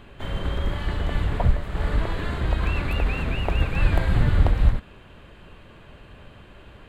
Embankment, walking across Waterloo Bridge
ambiance, background-sound, ambient, field-recording, city, soundscape, general-noise, ambience, atmosphere, london